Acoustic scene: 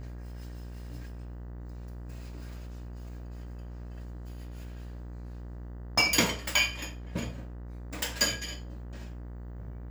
kitchen